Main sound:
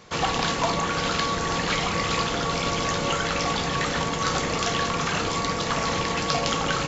pump